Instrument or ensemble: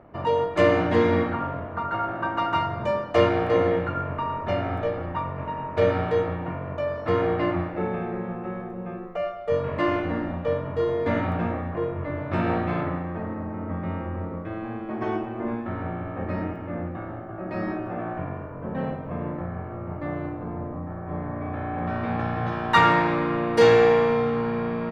solo piano